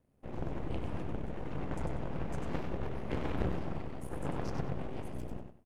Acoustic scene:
subway